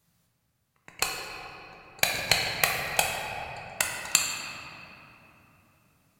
Worklight Switch
Operating the switch on an aluminum work light. Recorded with an SM57. Some gate added (hopefully not too much) to eliminate room noise.